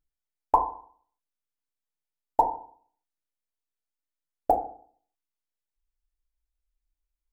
mouth pops - dry
A popping sound made with my mouth. Dry, no ambience.
pop, pops